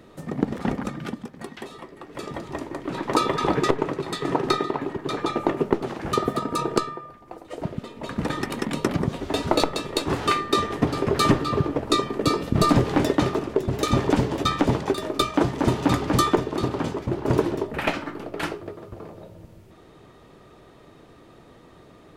Sounds For Earthquakes - Glasses in Closet 1
I'm shaking a wooden closet filled with glasses. My mom would have killed me if she saw me doing this. Recorded with Edirol R-1 & Sennheiser ME66.